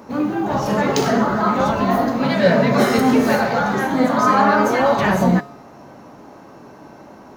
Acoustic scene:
crowded indoor